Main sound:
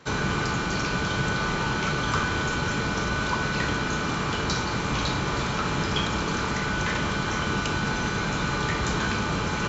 pump